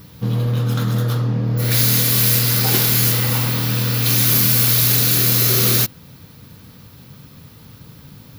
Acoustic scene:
restroom